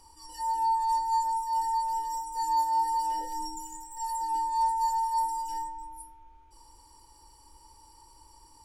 Tono Corto Agudo
bohemia glass glasses wine flute violin jangle tinkle clank cling clang clink chink ring
clink, cling, glasses, clank, wine, ring, jangle, tinkle, flute, bohemia, clang, glass, chink, violin